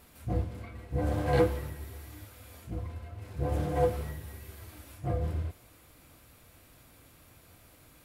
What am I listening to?
Evil Machine Loop 00
A weird and low pitched mechanical loop sound to be used in horror games. Useful for evil machines running endlessly, tormenting the world og peace and goodness.
ambience, epic, fantasy, fear, frightening, frightful, game, gamedev, gamedeveloping, games, gaming, horror, indiedev, indiegamedev, loop, rpg, scary, sfx, terrifying, video-game, videogames